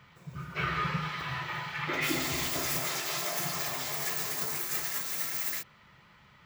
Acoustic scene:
restroom